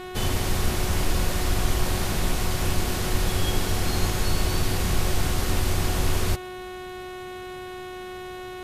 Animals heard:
Black-throated Green Warbler, Hermit Thrush